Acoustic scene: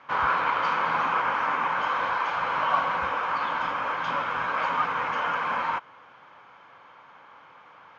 park